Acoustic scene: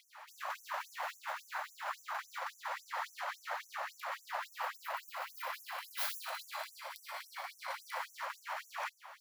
street